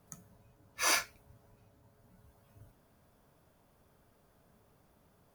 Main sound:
sniff